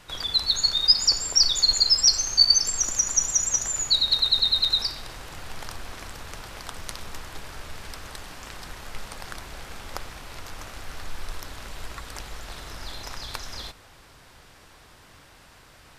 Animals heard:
Ovenbird, Winter Wren